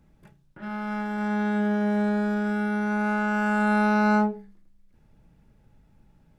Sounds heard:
bowed string instrument, musical instrument, music